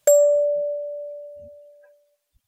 clean re 2
eliasheunincks musicbox-samplepack, i just cleaned it. sounds less organic now.
clean, metal, musicbox, note, sample, toy